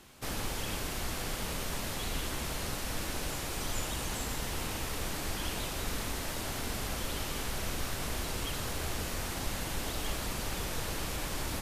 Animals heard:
Blackburnian Warbler